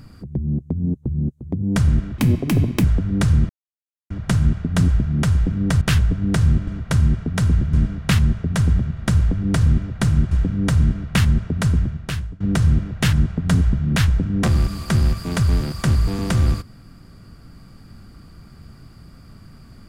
tea-tyme!
minimalist house track I made in renoise
house, dance, electronic, minimal, edm, sequel, trance, synth, rave, basic, loop, acid, bass, yowuddup, techno, atmosphere, electro, ambient, club, music